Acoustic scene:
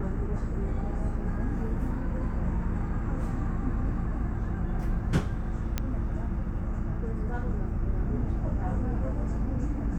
bus